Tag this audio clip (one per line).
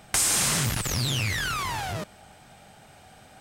metasonix-f1
open
future-retro-xs
tr-8
tube
hihat
symetrix-501